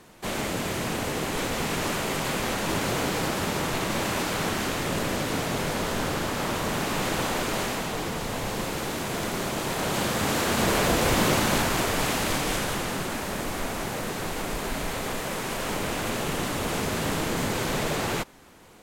Recorded in Destin Florida
Close-up of waves rolling onto shore.